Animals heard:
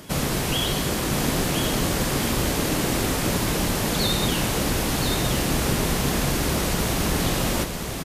Blue-headed Vireo